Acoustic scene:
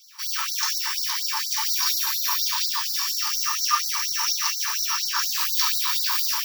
restroom